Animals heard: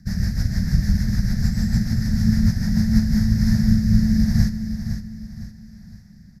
Cedar Waxwing